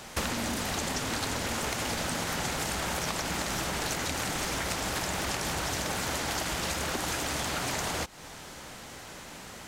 Rain With Cars
It was raining one night so I used a Sony PX720 Digital Voice Recorder to catch some hopefully cool atmospheric type sounds. I placed the recorder next to my apartment window and stepped away for a few minutes. My window is situated right next to a rain-gutter so you hear the rain hitting the pavement along with the rain flowing down the gutter. You also hear four different cars drive by during the recording. Well that's about it hopefully these sounds are of some use to people.